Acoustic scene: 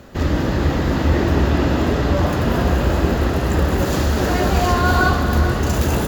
residential area